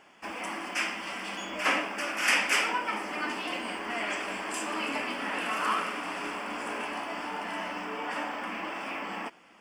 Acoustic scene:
cafe